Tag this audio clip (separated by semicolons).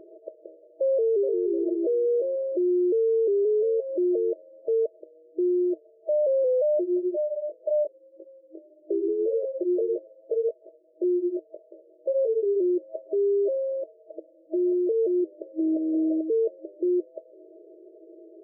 Ice; cream; chime